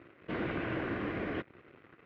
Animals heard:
Red-eyed Vireo